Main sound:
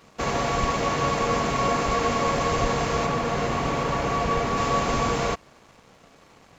fan